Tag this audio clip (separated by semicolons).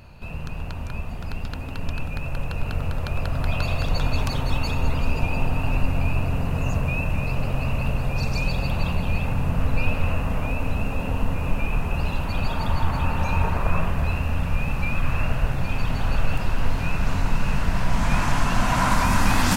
outdoor; outsidesound; ambience